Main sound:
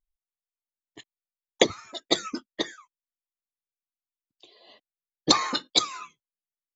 cough